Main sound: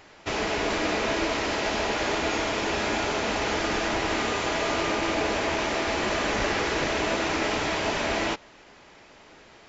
fan